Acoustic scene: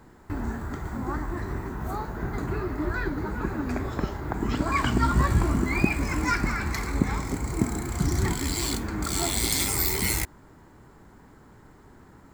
park